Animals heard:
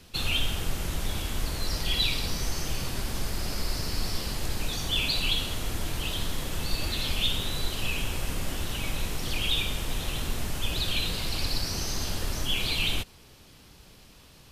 Black-throated Blue Warbler, Eastern Wood pewee, Pine Warbler, Red-eyed Vireo, Wood Thrush